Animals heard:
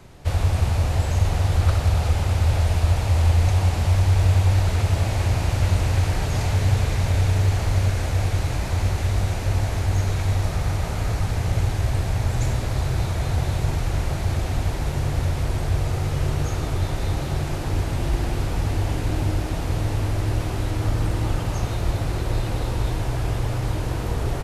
Black-capped Chickadee